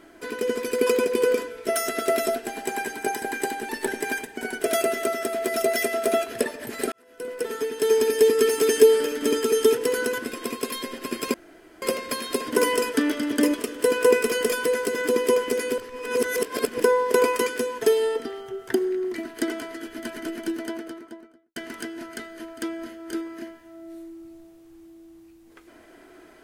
Mandolin for a sad piece I used for a book on tape. I played the instrument into a high quality mono mic with a preamp, then added some reverb.